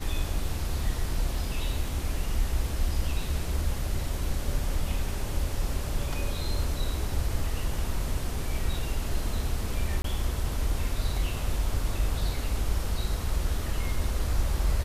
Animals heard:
Red-eyed Vireo